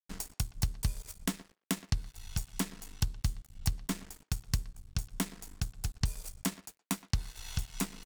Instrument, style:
drum kit, rock